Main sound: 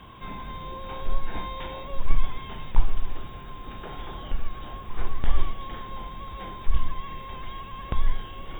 mosquito